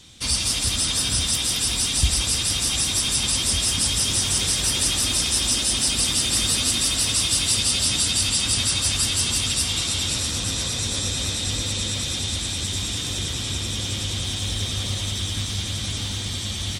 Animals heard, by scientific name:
Cryptotympana facialis